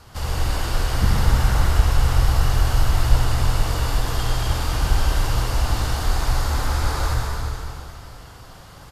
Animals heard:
Blue Jay